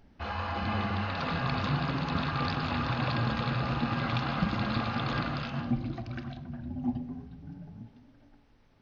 Mono recording of water falling from an opened tap into the sink. See the others in the sample pack for pitch-processed.
sink, pitched, slow, water, strange